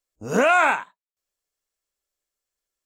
Swing grunt
The sound of a warrior or soldier grunting to put effort into a powerful sword or axe swing. Something like that.
garble, gargle, growl, viking